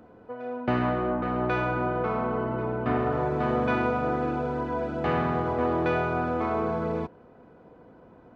Mystery Solved (loop)
An unfinished musical loop with a mysterious mood suitable for a game soundtrack. The Detective has finally found a key to the puzzle... But what's going to happen next?
cartoon, detective, film, free, game, loop, movie, music, mysterious, mystery, solved, soundtrack